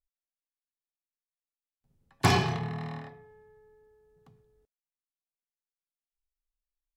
5 Audio Track
strings, fork, vibration
fork, strings